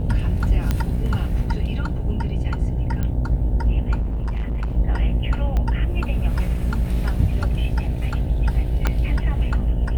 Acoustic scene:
car